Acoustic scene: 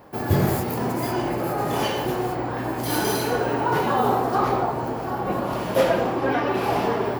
cafe